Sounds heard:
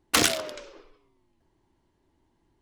gunshot and gunfire, explosion